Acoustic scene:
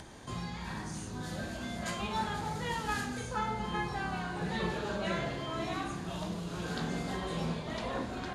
restaurant